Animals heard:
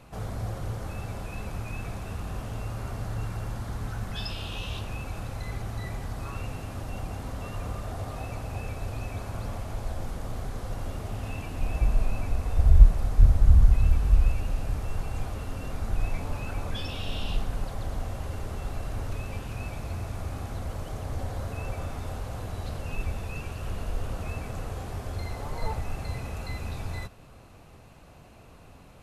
Blue Jay, Red-winged Blackbird, Tufted Titmouse